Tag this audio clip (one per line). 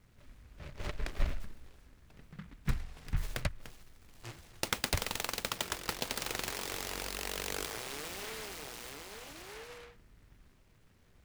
door
house
london
old
sound